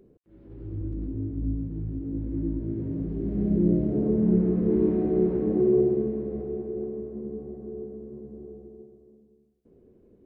Ghost Voice 2
Another ghost voice created from a standup bass sample session.
horror, eerie, halloween, haunted, ghost, voice